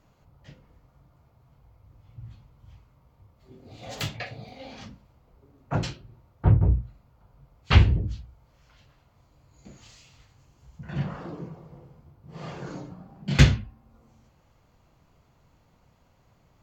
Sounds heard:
wardrobe drawer open close